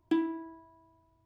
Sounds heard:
plucked string instrument, musical instrument, music